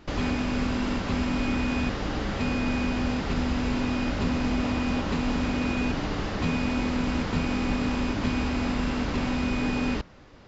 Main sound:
slide rail